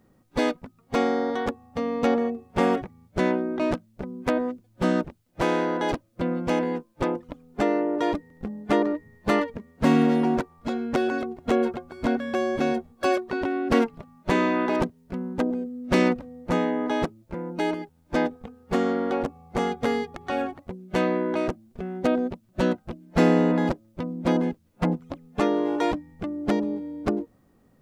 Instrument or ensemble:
acoustic guitar